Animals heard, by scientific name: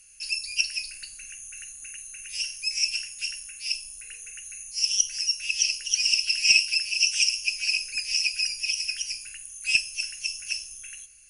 Dendropsophus minutus, Dendropsophus nanus, Leptodactylus podicipinus